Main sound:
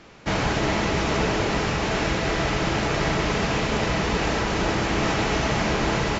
fan